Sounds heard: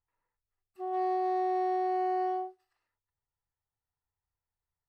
wind instrument and woodwind instrument, musical instrument, music